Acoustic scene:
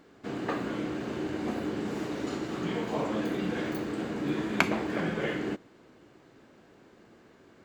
restaurant